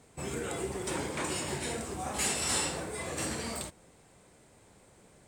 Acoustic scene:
restaurant